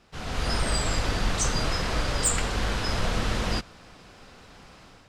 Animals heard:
Rufous-capped Warbler